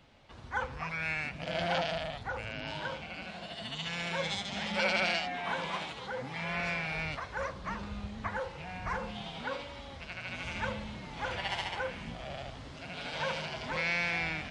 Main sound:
horse neigh